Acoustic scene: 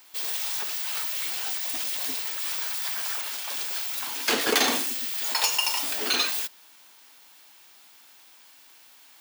kitchen